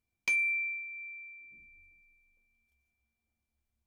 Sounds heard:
glockenspiel, mallet percussion, percussion, musical instrument, music